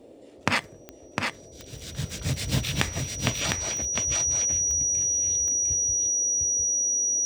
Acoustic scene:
kitchen